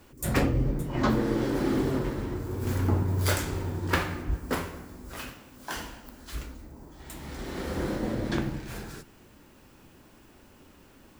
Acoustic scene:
elevator